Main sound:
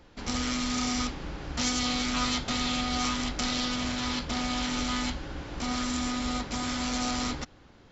slide rail